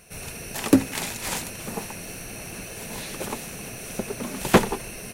110816-cooking sausage in langenfeld
16.08.2011: seventeenth day of ethnographic research about truck drivers culture.Langenfeld in Germany. Pause. Cooking sausage inside the truck cab. Sound of pouring water and camping stove.
cooking, rattle